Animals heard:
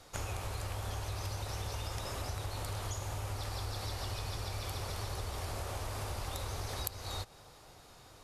American Goldfinch, Downy Woodpecker, Song Sparrow, Swamp Sparrow